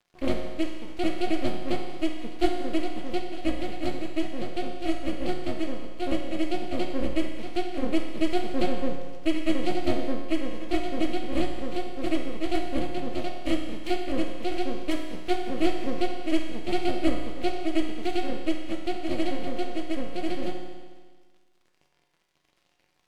hyperprocessed elena sennheiser vocal